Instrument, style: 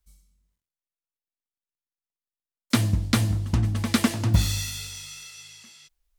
drum kit, hiphop